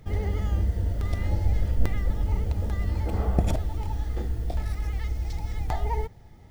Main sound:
mosquito